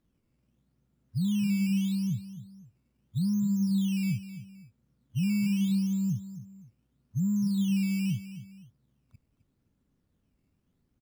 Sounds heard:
telephone, alarm